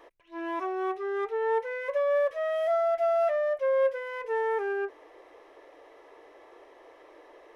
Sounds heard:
wind instrument and woodwind instrument, musical instrument, music